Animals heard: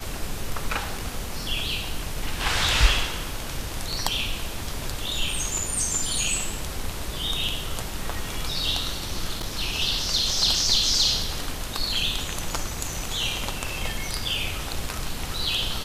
Black-and-white Warbler, Blackburnian Warbler, Ovenbird, Red-eyed Vireo, Wood Thrush